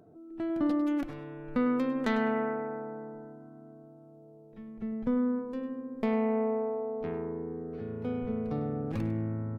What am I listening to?
Dark Instrumental
A dark and somber melody played on an acoustic guitar with a slight reverb to create an expansive sound. Captures feelings of unease and mixed emotion.
Good for podcast intros or background music for storytelling or poetry.
Enjoy
acoustic-guitar, background-music, melody